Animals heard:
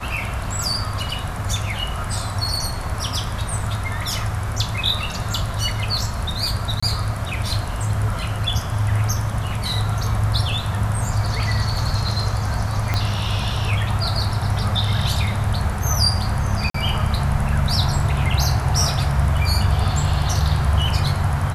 Gray Catbird, Red-winged Blackbird, Swamp Sparrow